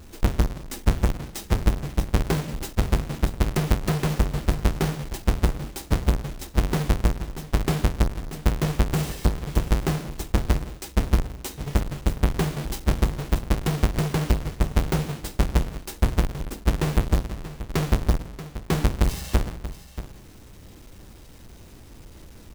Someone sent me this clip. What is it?
mLoops #6 95 BPM
A bunch of drum loops mixed with compression and EQ. Good for Hip-Hop.
150, Acoustic, BPM, Beats, Compressed, Drum, EQ, Electronic, Hip, Hop, Loop, Snickerdoodle, mLoops